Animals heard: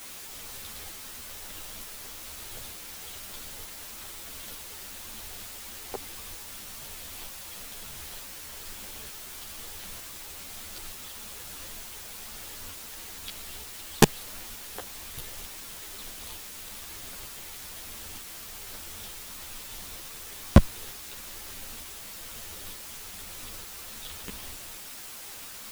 House Finch